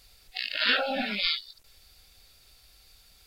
monster pain8
monster, pain, scream